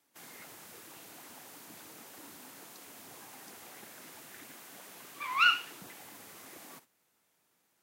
A stereo field-recording of male and female Tawny owls (Strix aluco) hooting and screeching. Recorded at subzero temperature during the spring 2010. Zoom H2 front on-board mics.